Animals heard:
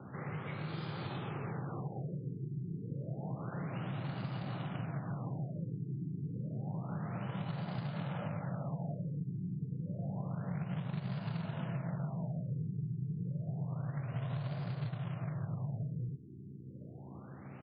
Red-winged Blackbird, Tufted Titmouse